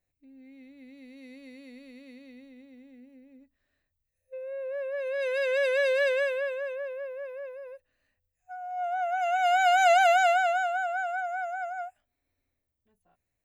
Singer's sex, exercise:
female, long tones